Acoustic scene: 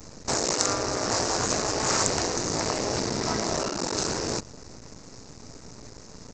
cafe